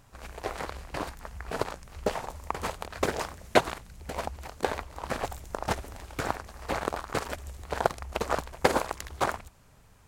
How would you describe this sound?
Footsteps in the desert
Walking in the desert or on dirt 4 versions: normal, slow and insecure, slow, normal insecure to quick stepping.
Recorded on a MixPre6 with LOM Uši microphones.